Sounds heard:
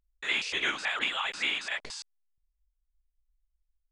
whispering, human voice